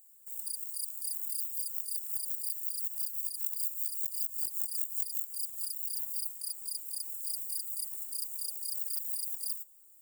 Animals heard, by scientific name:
Pseudochorthippus parallelus